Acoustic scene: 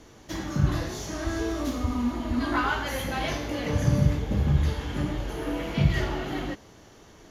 cafe